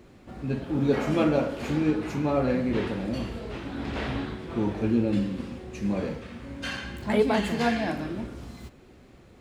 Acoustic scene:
restaurant